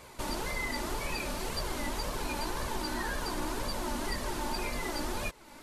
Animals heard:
Yellow-backed Oriole